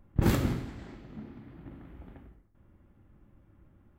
Explosion sound effect based on edited recording of fireworks on Bonfire Night circa 2018. Recorded using Voice Recorder Pro on a Samsung Galaxy S8 smartphone and edited in Adobe Audition.
fireworks, boom, bang, firework, explode, explosion, missile, war, bomb, rocket, gun